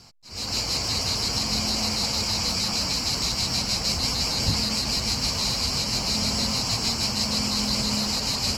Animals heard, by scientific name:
Cicada orni